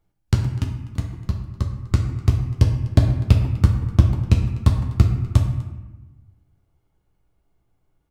03 Basketball Dribbling - Fast
Dribbling a basketball rapidly.